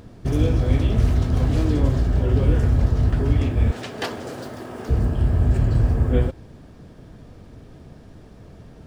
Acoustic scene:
crowded indoor